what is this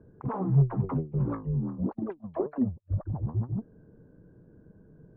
glitch grains midbass 1
freaky, digital, bent, heavy, glitch, midbass, circuit, dubstep, riddim